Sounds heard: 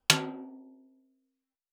snare drum, drum, percussion, musical instrument, music